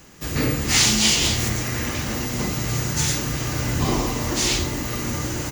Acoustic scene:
elevator